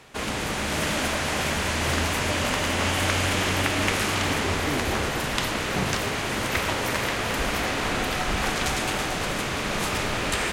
city square calm quiet city tone and occasional cars pass child voice distant ambulance Marseille, France MS
calm, city, France, Marseille, quiet, square, tone